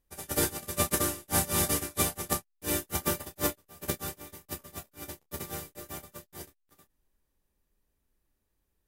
ae radiation
Created in Reason using the Thor synthesizer
grain, granular, synth